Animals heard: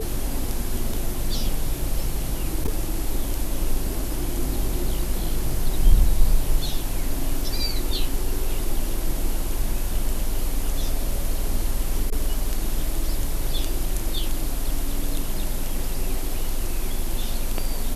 Hawaii Amakihi